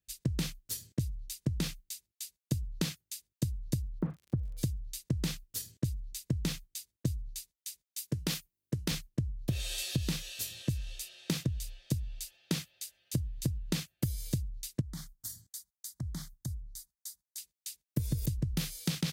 hip hop drum loop by Voodoom Prod created with Logic Pro